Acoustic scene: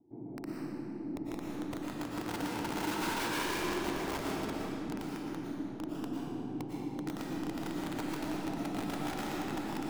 subway